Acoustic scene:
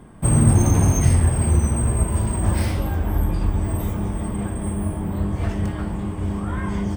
bus